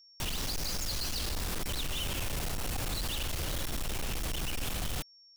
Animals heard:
Chestnut-sided Warbler, Red-eyed Vireo